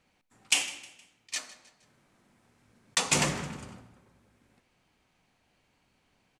Door opening and closing
A door is opened then closed